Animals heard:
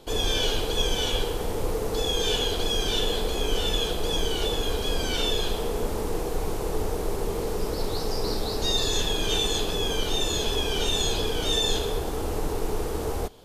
Blue Jay, Common Yellowthroat